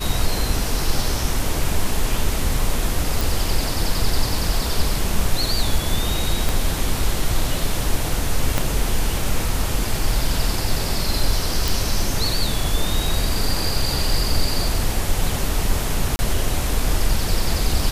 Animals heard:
Black-throated Blue Warbler, Dark-eyed Junco, Eastern Wood pewee